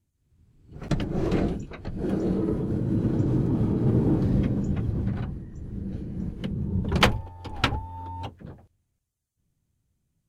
sliding door closing
sound of automatic minivan side door closing
field-recording, car, automotive